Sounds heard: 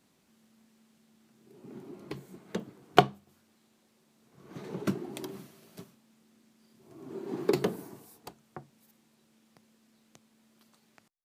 drawer open or close, domestic sounds and home sounds